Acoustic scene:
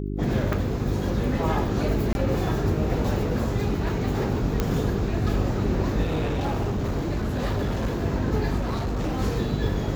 subway station